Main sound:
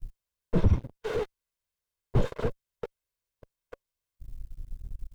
cough